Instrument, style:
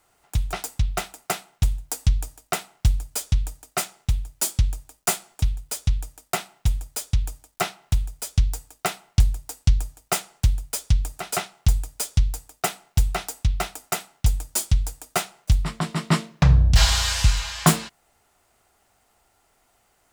drum kit, latin